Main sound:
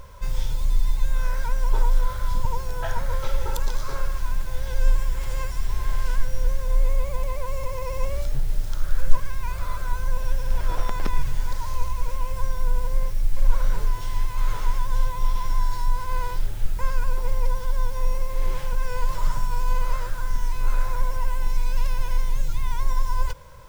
mosquito